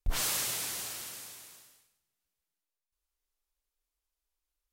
EH CRASH DRUM102
electro harmonix crash drum